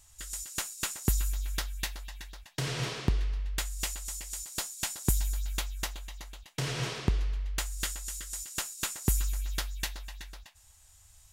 A TR-808 beat at 120 BPM. Enjoy!